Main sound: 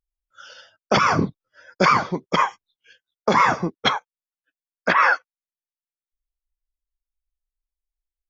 cough